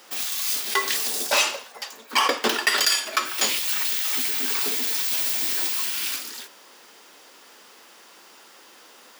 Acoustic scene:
kitchen